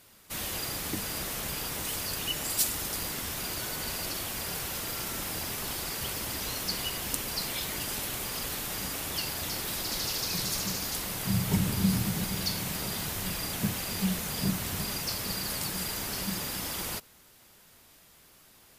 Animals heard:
Mariqua Sunbird